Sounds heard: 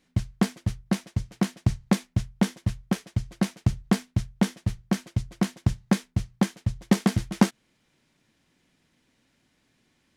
bass drum, snare drum, drum kit, drum, percussion, musical instrument, music